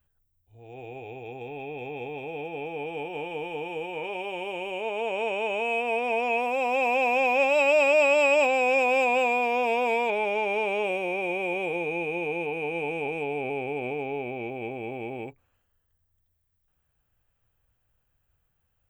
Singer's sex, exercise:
male, scales